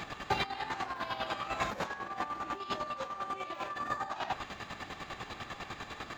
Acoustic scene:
cafe